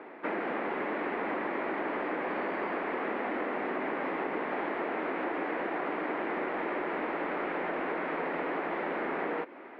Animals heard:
Black-throated Green Warbler